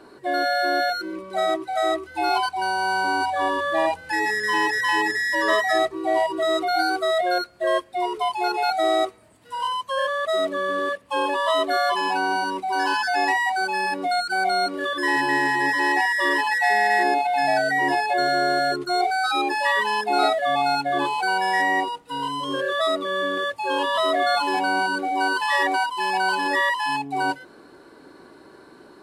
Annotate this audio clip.
Organillo played in the streets of Santiago de Chile. In Chile, whoever plays the organillo is commonly called "organillero".
chile, organillero, santiago